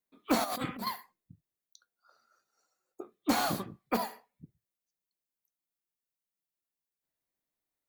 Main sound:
cough